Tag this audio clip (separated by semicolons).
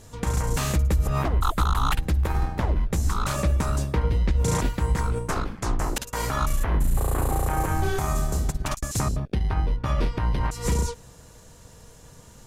dbglitch; fruity; loops; samples; vst